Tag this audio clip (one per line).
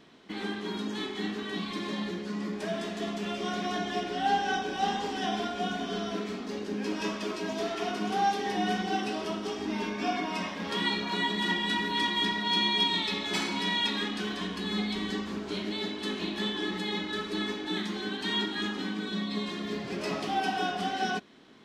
California
Field
Folklore
Guacamaya
guitars
Jarana
Jarocho
Mexico
n
Oakland
Playa
recording
Requinto
Son
Soneros
Strings
Tesechoac
Veracruz
Vicente
Voices